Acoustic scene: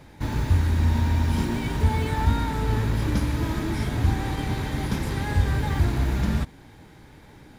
car